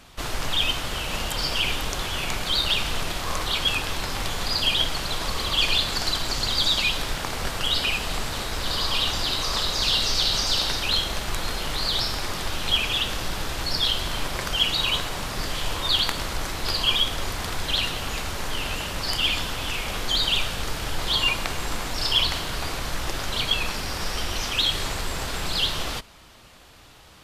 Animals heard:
Black-and-white Warbler, Black-throated Blue Warbler, Blackburnian Warbler, Common Raven, Ovenbird, Red-eyed Vireo, Scarlet Tanager